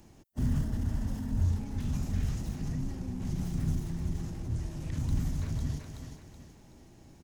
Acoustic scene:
bus